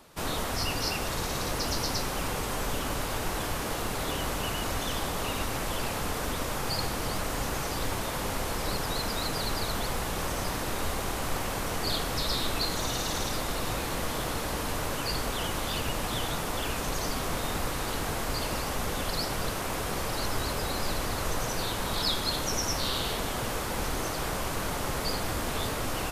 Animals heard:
Dusky Flycatcher, Fox Sparrow, Western Tanager, Yellow-rumped Warbler